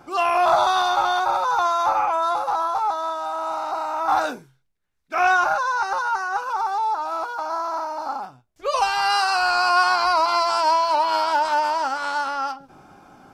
Robin - Scream
Scream of pain, falling or other emotions of a character in a war video game.